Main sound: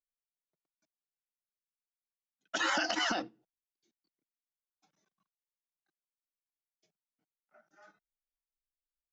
cough